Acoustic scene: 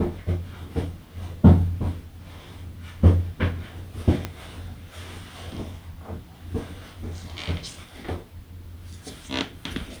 restroom